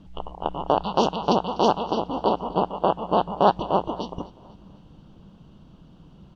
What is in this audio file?
Contact mic edge rubbed against power button texture of a Motorola Moto X.